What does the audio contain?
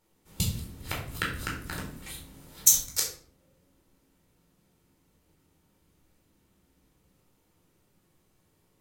Recording of the opening of a lip gloss.